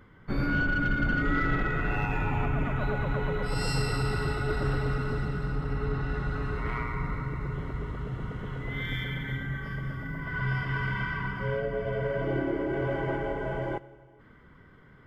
Scary effect
Effects recorded from the field of the ZOOM H6 recorder,and microphone Oktava MK-012-01,and then processed.
atmosphere, background, cinematic, dark, game, horror, metal, metalic, movie, scary, transition